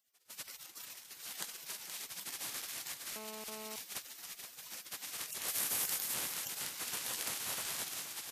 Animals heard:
Hawaii Amakihi